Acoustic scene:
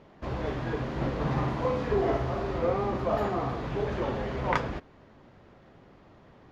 restaurant